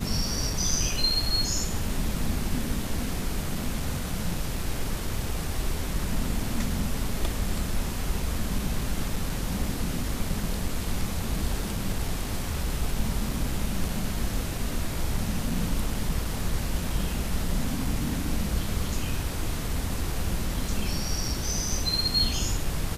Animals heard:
Black-throated Green Warbler, Red-eyed Vireo